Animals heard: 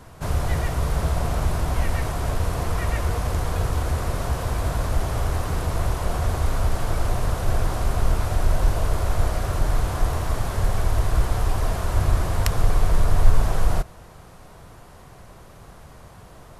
White-breasted Nuthatch